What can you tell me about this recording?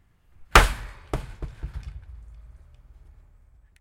Slamming Screen Door
Slamming the screen door on a porch
close, slam, slamming, closing, shut, porch, door, south, screen